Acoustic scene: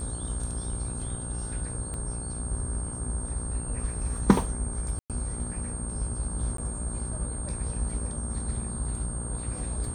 park